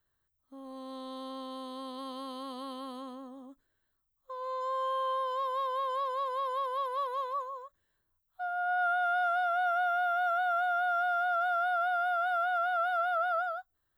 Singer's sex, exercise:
female, long tones